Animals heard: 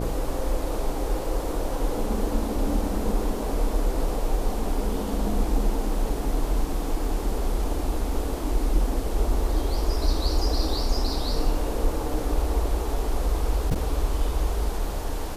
Common Yellowthroat